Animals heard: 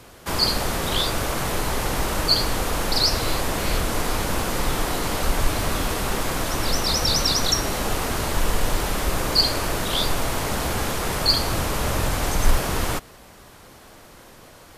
Dusky Flycatcher, MacGillivray's Warbler